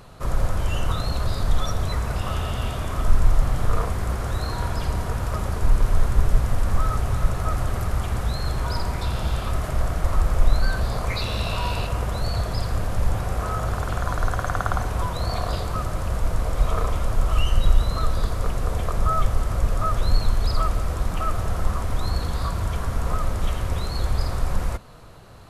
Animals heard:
Canada Goose, Common Grackle, Eastern Phoebe, Red-winged Blackbird